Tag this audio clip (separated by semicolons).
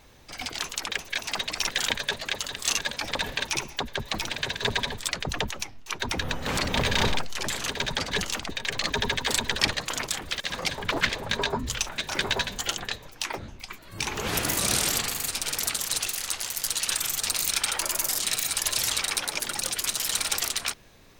distorted; weird